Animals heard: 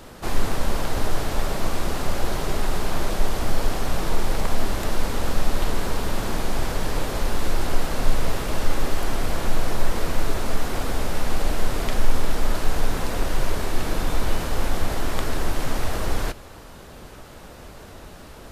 Hermit Thrush